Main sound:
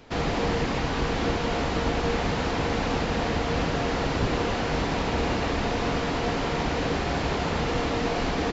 fan